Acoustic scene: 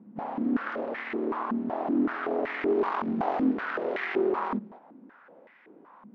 street